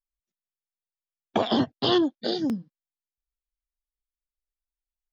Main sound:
throat clearing